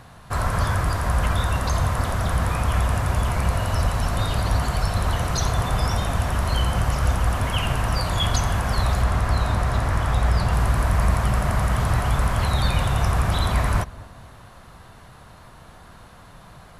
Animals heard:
Gray Catbird, Red-winged Blackbird